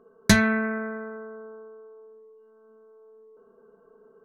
A 1-shot sample taken of a Yamaha Eterna classical acoustic guitar, recorded with a CAD E100 microphone.
Notes for samples in this pack:
Included are both finger-plucked note performances, and fingered fret noise effects. The note performances are from various fret positions across the playing range of the instrument. Each position has 5 velocity layers per note.
Naming conventions for note samples is as follows:
GtrClass-[fret position]f,[string number]s([MIDI note number])~v[velocity number 1-5]
Fret positions with the designation [N#] indicate "negative fret", which are samples of the low E string detuned down in relation to their open standard-tuned (unfretted) note.
The note performance samples contain a crossfade-looped region at the end of each file. Just enable looping, set the sample player's sustain parameter to 0% and use the decay and/or release parameter to fade the
sample out as needed.
Loop regions are as follows:
[200,000-249,999]:
GtrClass-N5f,6s(35)